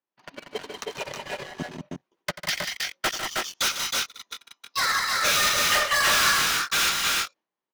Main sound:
sneeze